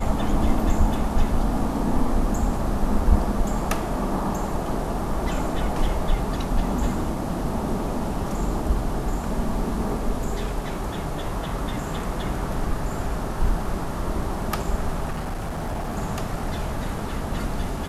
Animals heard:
Northern Cardinal, Red-bellied Woodpecker